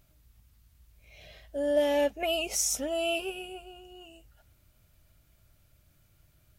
'Because I'm tired, let me sleep'
A female voice singing a line that could be used in a song. :) (Sorry for lack of detail, I'm pretty busy nowadays)
lyrics, singing, voice, female, girl, song, vocal